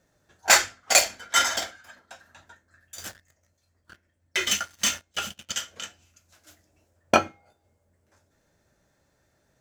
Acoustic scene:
kitchen